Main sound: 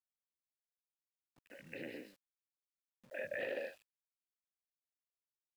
throat clearing